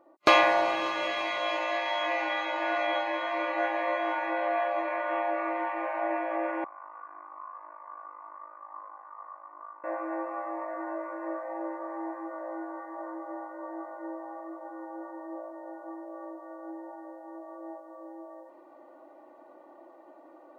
Clang Cinematic
metal, stereo, metallic, xy, steel, cinematic, clang, percussion